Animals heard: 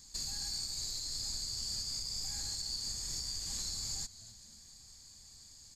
unidentified bird